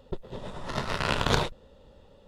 cutting carrot 1
Cutting a carrot with a chef's knife. Recorded with a Cold Gold contact mic into a Zoom H4 recorder.
food, kitchen, knife, foley, scrape